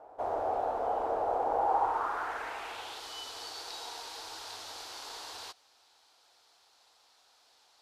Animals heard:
Hermit Thrush